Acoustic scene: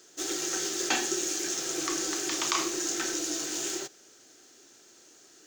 restroom